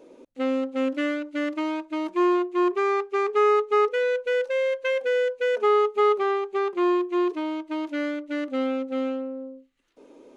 Sax Alto - C minor
Part of the Good-sounds dataset of monophonic instrumental sounds.
instrument::sax_alto
note::C
good-sounds-id::6656
mode::natural minor
scale, good-sounds, neumann-U87, sax, alto, Cminor